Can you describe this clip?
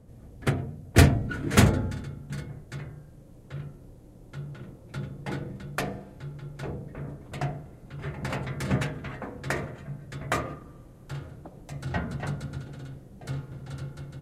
First 15 or so seconds is the general quiet ambiance of the men's locker room. I then walk up to my locker and unlock it. I then close it, from an exterior point of view.